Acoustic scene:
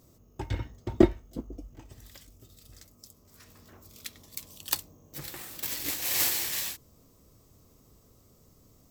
kitchen